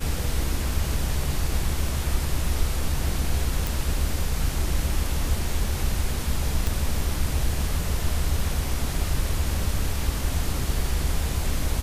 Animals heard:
Mourning Dove